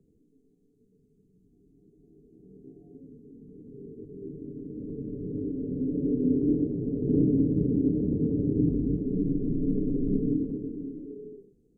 weird ambient
Another version of my starship sound. Sounds like something you could hear on another planet.
wind, sci-fi, weird, ambient, alien